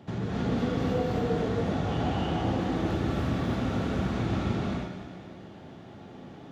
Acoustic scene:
subway